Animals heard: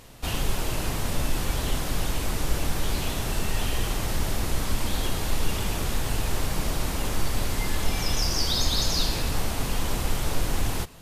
Chestnut-sided Warbler, Red-eyed Vireo